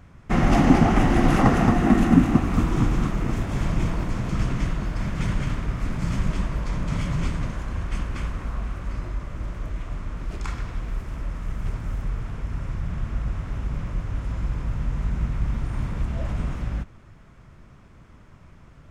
train-by2
Street noise of Coolidge Corner with a T train passing by.Recorded using 2 omni's spaced 1 foot apart.